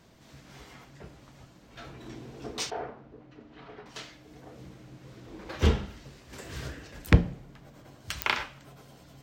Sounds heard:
wardrobe drawer open close